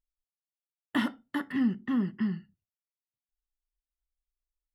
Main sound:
throat clearing